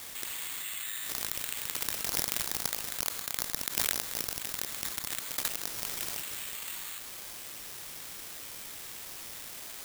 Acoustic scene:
subway station